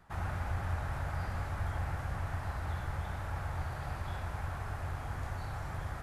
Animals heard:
Gray Catbird